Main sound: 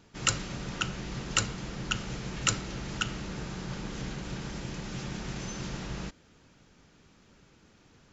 valve